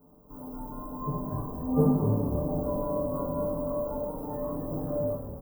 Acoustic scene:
elevator